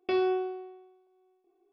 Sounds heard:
piano, keyboard (musical), musical instrument, music